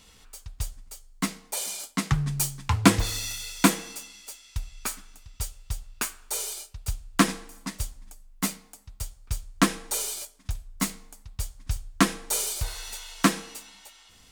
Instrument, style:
drum kit, funk